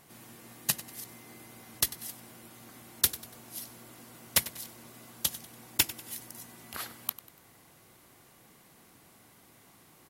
The sound of a person walking normally on the flat floor.
field-recording, person, slow, footsteps, sandals, walk, steps, floor, walking